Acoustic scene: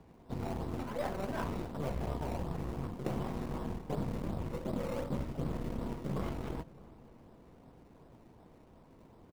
cafe